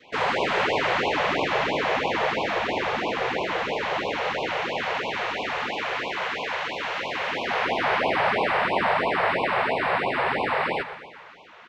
Simple recording of white noise from a synth while moving the bandpass filter values in realtime. My only sample for the contest not taken from the real world!
synth, wind